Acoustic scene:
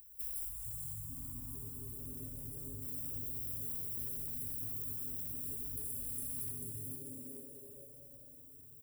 subway station